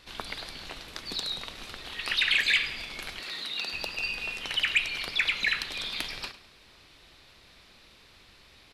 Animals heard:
Apapane, Omao